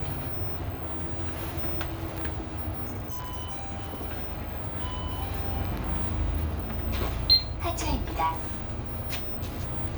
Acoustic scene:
bus